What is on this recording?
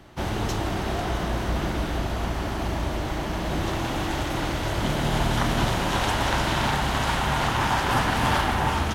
car arrives and another exits
car arrives, another exits. recorded with zoom h2n and slightly edited with audacity. location: Finland- riihimaki date: may 2015
arrives, car, exits, field-recording, location-Finland